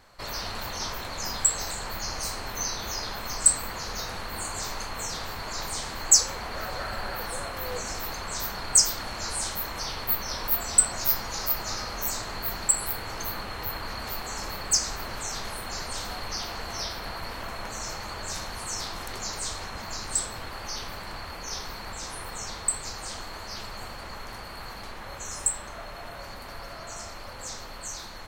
Early morning with parrots and other birds
belo-horizonte, bird, birds, brasil, brazil, cachoeiras, countryside, field-recording, forest, minas-gerais, morning, nature, parrots, rio-acima, rural, tangara